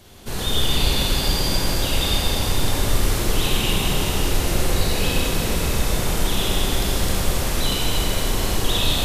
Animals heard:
Black-throated Blue Warbler, Red-eyed Vireo, Winter Wren